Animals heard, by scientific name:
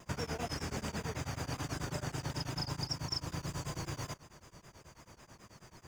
Teleogryllus mitratus